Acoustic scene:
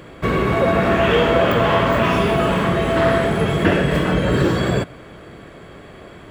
subway station